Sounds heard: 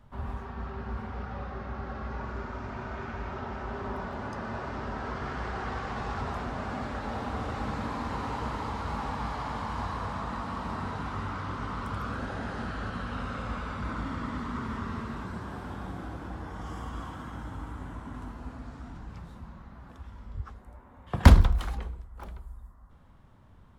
window open close